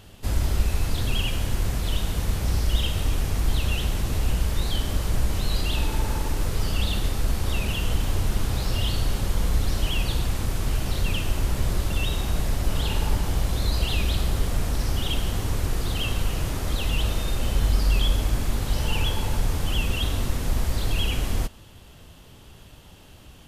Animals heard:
Black-throated Green Warbler, Hairy Woodpecker, Hermit Thrush, Red-eyed Vireo